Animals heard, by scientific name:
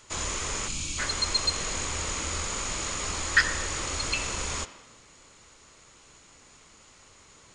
Boana bischoffi, Sphaenorhynchus surdus